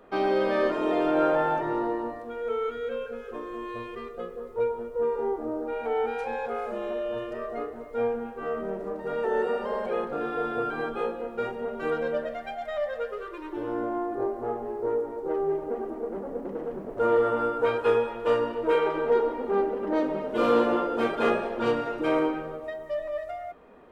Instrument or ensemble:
wind octet